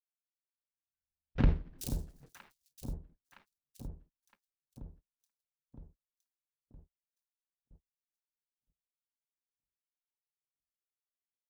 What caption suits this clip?
Front door slam
Closing the front door to my house.
close, door, slam